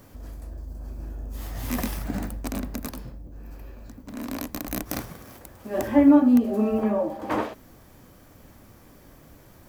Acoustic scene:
elevator